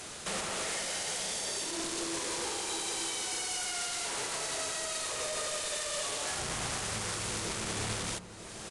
very intense hell
Warning, headphone users, heheh.. I tried making a sound relating to what hell would sound like. It's probably nothing like hell but I just mushed in some annoyingly loud sounds. Also, originally, they weren't extremely loud but I used:
If it's not accurate, at all, remember that I'm a terrible fl studio user and I know very little features of it and I'm too lazy to learn all of them haha.
Sounds like this probably need to be more longer.
evil, hell, torture, nightmare, scary, screams, devil, horror, fear, demon